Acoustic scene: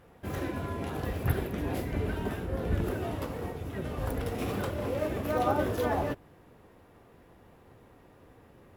crowded indoor